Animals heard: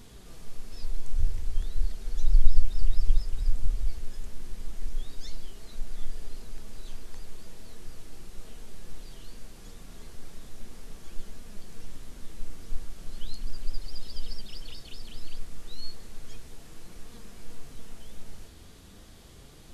Hawaii Amakihi